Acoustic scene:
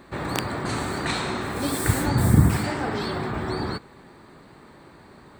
park